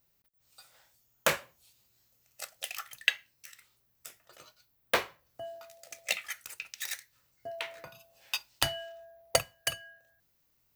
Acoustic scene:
kitchen